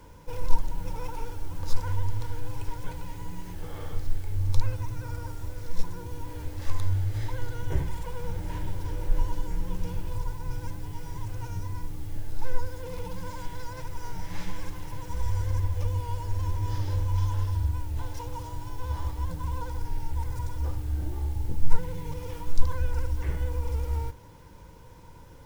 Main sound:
mosquito